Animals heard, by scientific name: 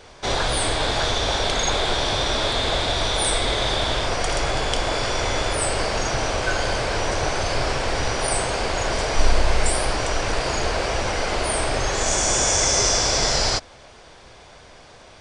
Leptodactylus notoaktites